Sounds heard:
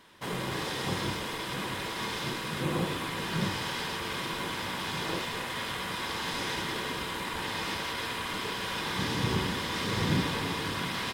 thunder, thunderstorm